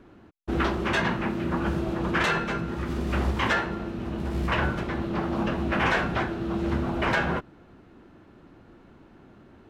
anchor raising
Clanging of ship chain as anchor is raised. Recorded outside ships engine room.
anchor, boat, chain, engine, raising, room, ship